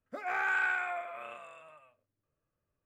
Man Scream1
voice, man, Grunt, Scream